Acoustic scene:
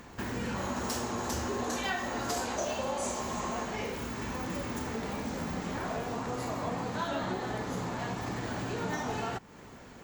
crowded indoor